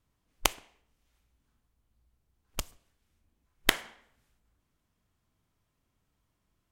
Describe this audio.
Slapping Face OWI
slapping someone or clap
indoors, or, outdoors, skin, slap